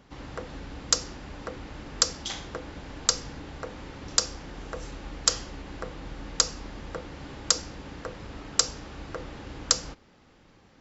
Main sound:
valve